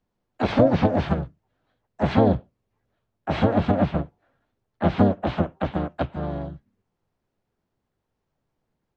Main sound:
cough